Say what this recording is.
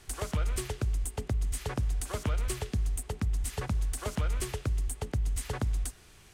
Loop in progression - Dance music.